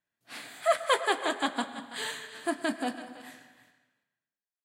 Female Evil Laugh 2
Female laughs with delay and reverb
Recordists Peter Brucker / recorded 4/17/2018 / condenser microphone / edited in Logic Pro X / performer E. Jones
ghosts, laughing, sinister, voice